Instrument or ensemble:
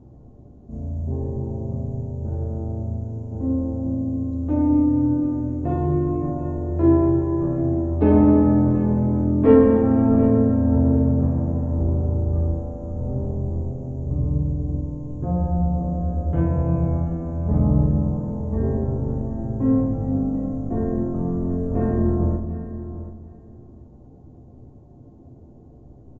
solo piano